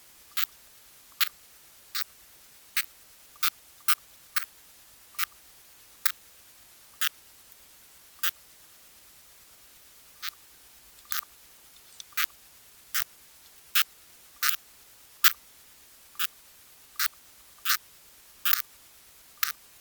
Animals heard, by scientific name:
Poecilimon zimmeri